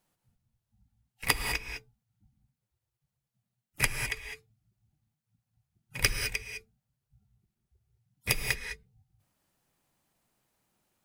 Bedroom Chain Lamp Switch
A bedroom sound effect. Part of my '101 Sound FX Collection'